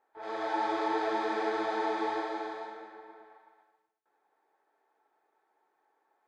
120 Concerta male choir 02
layer of male choir
concert, piano, loop